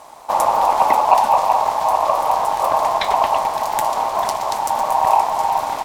Gentle Rain Trickle with Thunder
recorded at Schuyler Lake near Minden, Ontario
recorded on a SONY PCM D50 in XY pattern
rain, thunder, trickle